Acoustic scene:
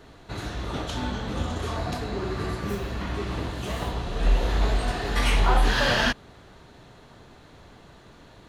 cafe